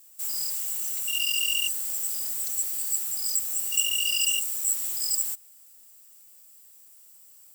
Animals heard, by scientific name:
Oecanthus allardi